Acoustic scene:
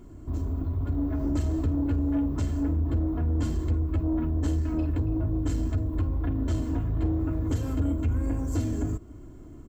car